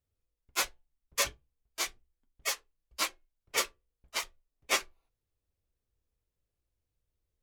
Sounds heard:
squeak